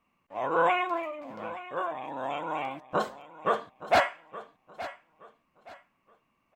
Husky dog barking and "talking"
set of my 1yo husky growling, barking sounds. Use wherever u want
Wolf, husky, dog, malamute, growl, bark, set